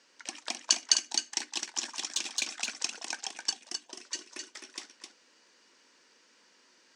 mixing omelette
Mixing some omelette in a dish with a fork.
Recorded by Sony Xperia C5305.
kitchen, cooking, omelette, mixing, house-recording